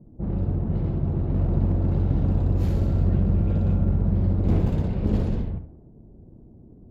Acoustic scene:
bus